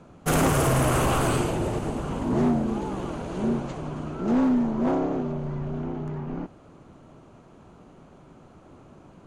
Trophy Truck and Helicopter at Baja 250
Recorded this a few years back with my tascam. The trophy truck came less than 20 feet from the recorder while a helicopter flew 40 - 50 feet above our head. Dust was everywhere and engines were roaring.
1000, 250, baja, by, desert, engine, fly, helicopter, horse, horsepower, offroad, power, racing